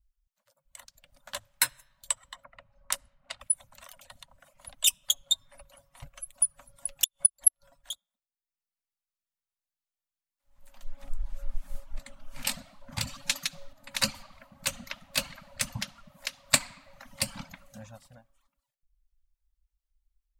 02 repairing a motorcycle
Sound of reapirnig motorcycle
Czech, CZ, Panska